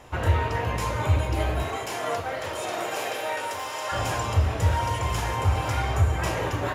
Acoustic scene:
cafe